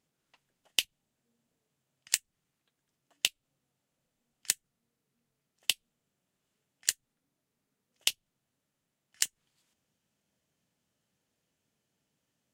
noise of a cigarette lighter, recorded using Audiotechnica BP4025, Shure FP24 preamp, PCM-M10 recorder
cigarette, clipper, collection, gas, ignition, lighter, smoking, spark